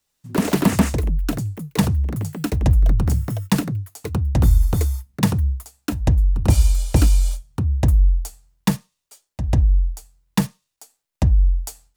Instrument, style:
drum kit, hiphop